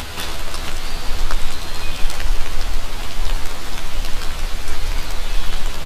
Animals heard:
Eastern Wood pewee